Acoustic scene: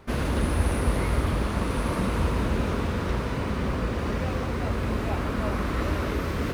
street